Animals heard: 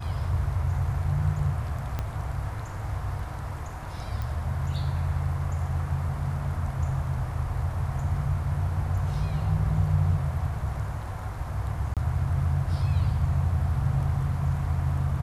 Gray Catbird, Northern Cardinal